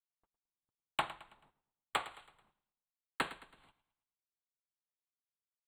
I needed a sound to combine with broken glass for a video showing a rioter breaking a police windscreen with a stick. I did this by breaking a plastic plant pot on a pile of newspapers with a broom handle.
Recorded using the FiRe app on my ipod touch 3g using a blue mikey microphone
Just interesting to know!